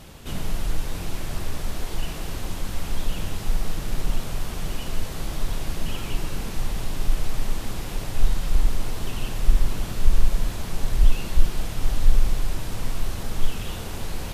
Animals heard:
Red-eyed Vireo